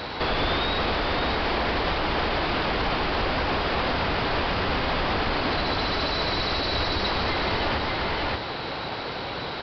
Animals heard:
Eastern Wood pewee, Pine Warbler